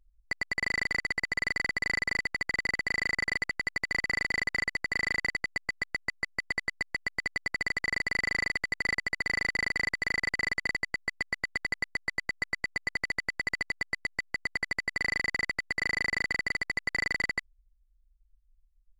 Simulated Geiger Counter Beeps
Geiger counter going crazy. Beep created in Audacity and sequence created in sox/bash.
Plaintext:
HTML:
contaminated, contamination, counter, fake, geiger, geiger-counter, nuclear, nuclear-waste, radiation, radioactive